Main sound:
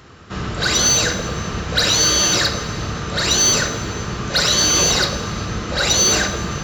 slide rail